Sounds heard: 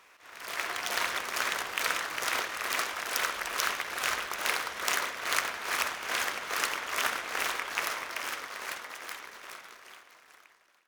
applause, human group actions